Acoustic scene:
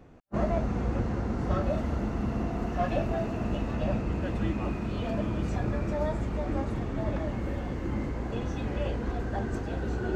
subway